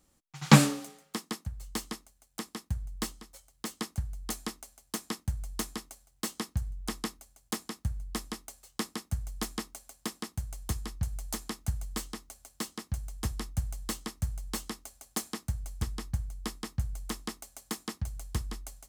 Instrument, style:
drum kit, afrobeat